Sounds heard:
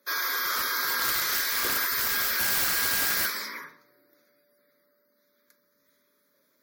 bell ringing, vacuum cleaner